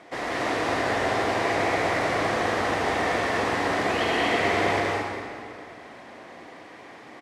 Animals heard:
Great Crested Flycatcher